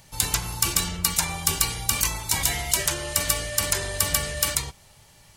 Virtual Koto, Shamisen and Shakuhachi VST by ShamiKoto (Festa In Autumn, Folk Okinawa)
Audio Sample: 'Festa In Autumn' (Folk Okinawa) testing Virtual Koto, Shamisen and Shakuhachi VST presets with ShamiKoto and DAL Flute